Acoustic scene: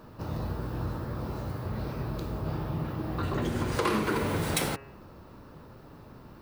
elevator